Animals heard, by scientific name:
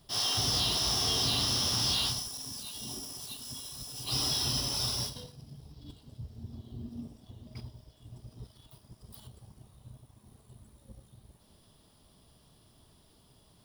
Neotibicen pruinosus